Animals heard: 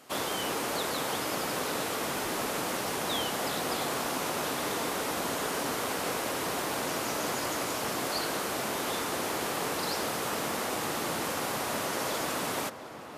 Dusky Flycatcher, Fox Sparrow